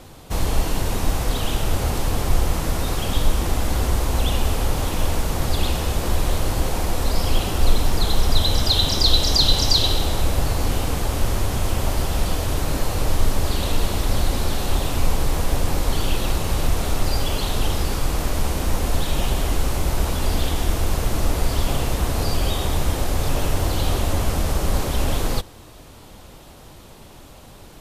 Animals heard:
Ovenbird, Red-eyed Vireo